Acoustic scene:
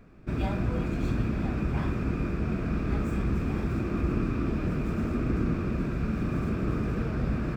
subway